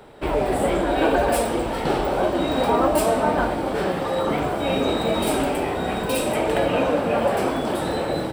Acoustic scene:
subway station